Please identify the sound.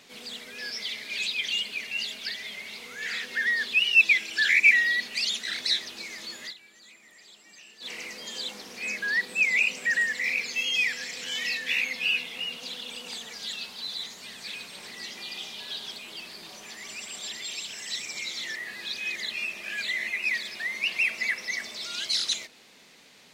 20170501 blackbird.inspired
Blackbird melodious song. Primo EM172 capsules inside widscreens, FEL Microphone Amplifier BMA2, PCM-M10 recorder
birds, birdsong, field-recording, forest, nature, spring